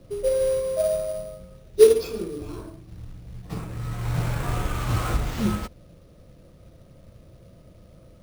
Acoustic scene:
elevator